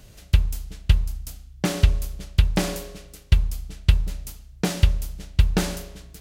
Song4 DRUMS Fa 4:4 80bpms
80, beat, blues, bpm, Chord, Drums, Fa, HearHear, loop, rythm